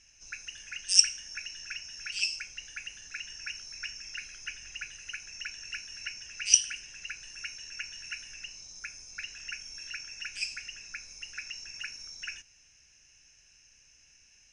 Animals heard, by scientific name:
Dendropsophus minutus, Leptodactylus podicipinus